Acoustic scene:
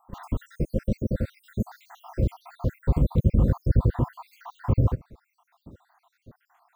bus